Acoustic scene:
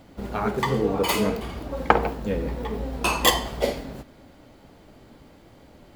restaurant